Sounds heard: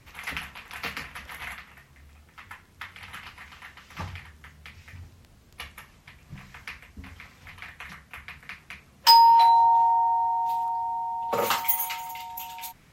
bell ringing, keyboard typing, keychain